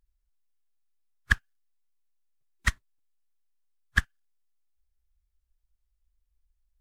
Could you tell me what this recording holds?
Sonido de la fricción del aire al mover un tubo delgado contra el aire
fricci, n, Tubo, viento